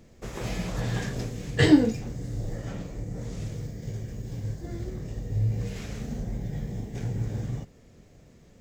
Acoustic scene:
elevator